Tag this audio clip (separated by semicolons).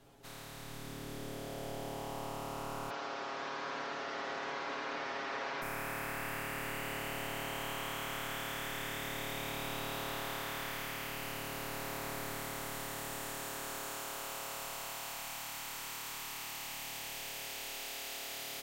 painful; jackhammer; hammer; construction; noise; glitch; surgery; brain-surgery